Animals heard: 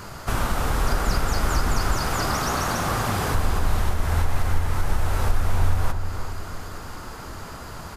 Black-throated Green Warbler, Nashville Warbler